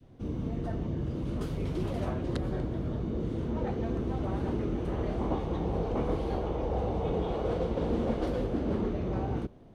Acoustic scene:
subway